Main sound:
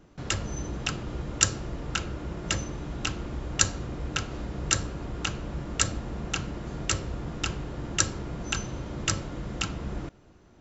valve